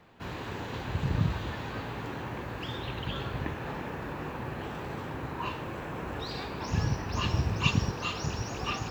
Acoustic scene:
park